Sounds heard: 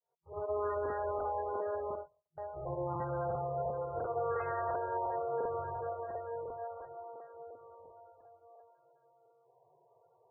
brass instrument, musical instrument, music